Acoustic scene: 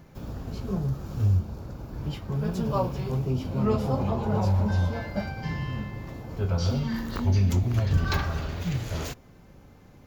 elevator